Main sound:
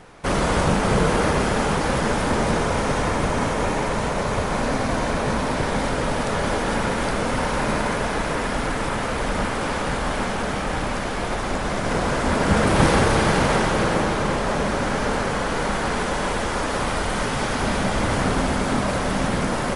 waves